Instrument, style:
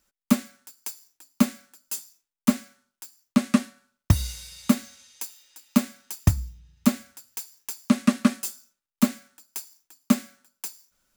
drum kit, rock